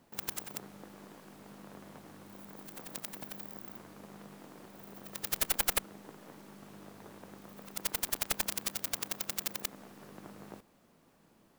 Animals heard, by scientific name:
Parnassiana tymphrestos